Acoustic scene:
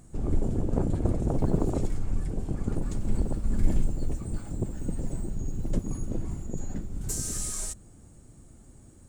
bus